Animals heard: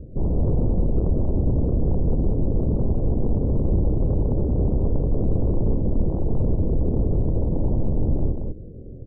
Blackburnian Warbler, Hermit Thrush, Scarlet Tanager